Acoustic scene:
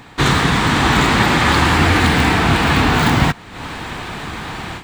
street